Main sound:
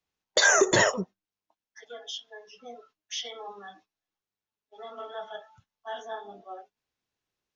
cough